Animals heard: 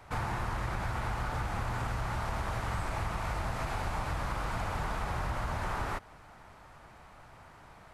unidentified bird